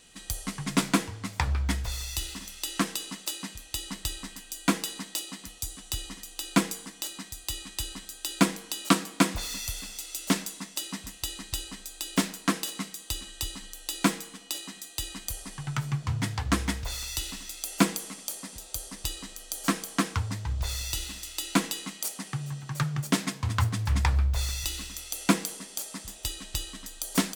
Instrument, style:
drum kit, afrocuban